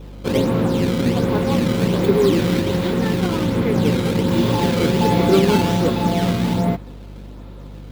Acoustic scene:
subway